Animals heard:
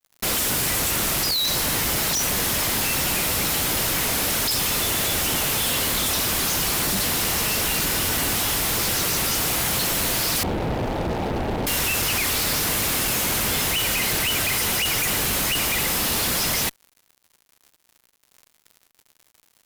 Common Bulbul